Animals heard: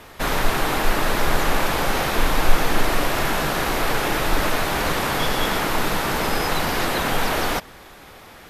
American Pipit, White-crowned Sparrow